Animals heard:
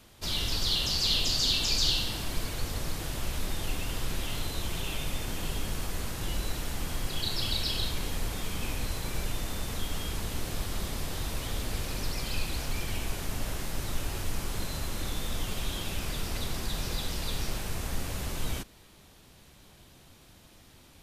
American Robin, Black-capped Chickadee, House Wren, Mourning Warbler, Ovenbird, Scarlet Tanager